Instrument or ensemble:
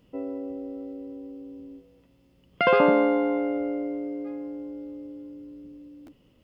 electric guitar